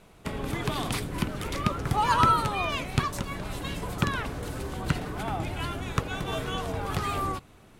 Street basketball in detroit
Street basketball at the Campus Martius in downtown Detroit